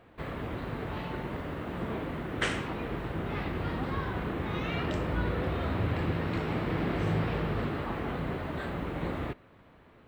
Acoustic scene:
residential area